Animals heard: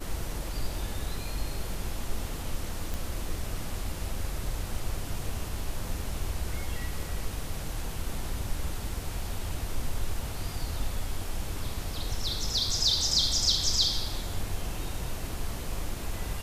Eastern Wood pewee, Hermit Thrush, Ovenbird